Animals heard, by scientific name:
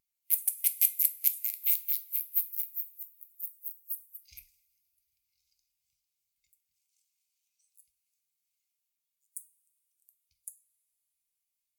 Poecilimon ornatus